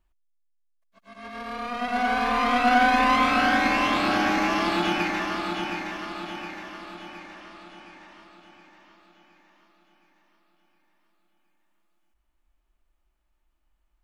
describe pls
Tortured violin to make something creepy
scratching, scratch, record